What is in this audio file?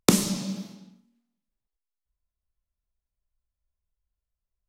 Snare Of God Wet 030
realistic, pack, kit, drumset, drum, set, snare